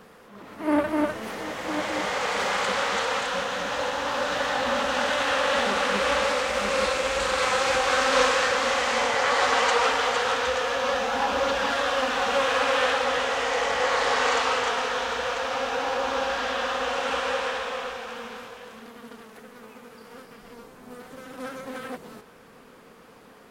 Flies swarm
buzzing, insects, flies